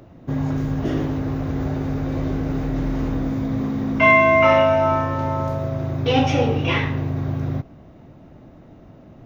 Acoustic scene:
elevator